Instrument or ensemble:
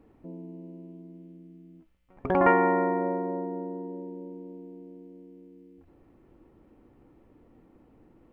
electric guitar